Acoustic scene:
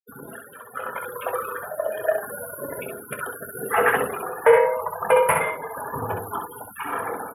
kitchen